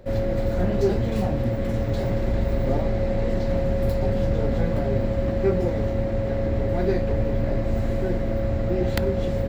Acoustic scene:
bus